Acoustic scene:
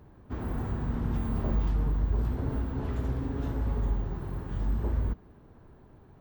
bus